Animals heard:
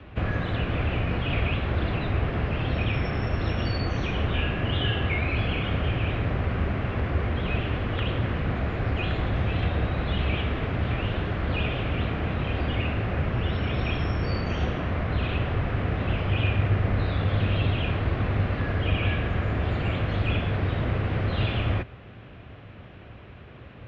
Black-throated Green Warbler, Blackburnian Warbler, Blue Jay, Eastern Wood pewee, Red-eyed Vireo, Scarlet Tanager